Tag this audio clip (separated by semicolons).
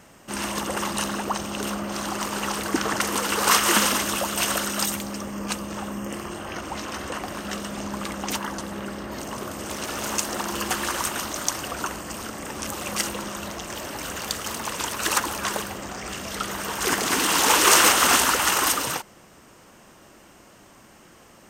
seashore; tunisia; beach